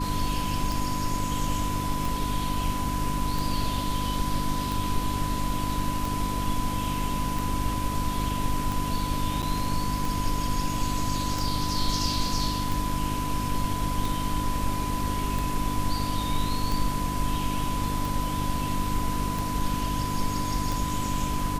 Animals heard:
Blackburnian Warbler, Eastern Wood pewee, Ovenbird, Red-eyed Vireo